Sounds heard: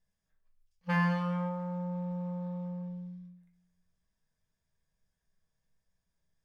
wind instrument and woodwind instrument, musical instrument, music